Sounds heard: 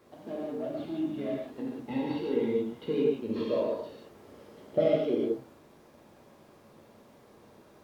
telephone, alarm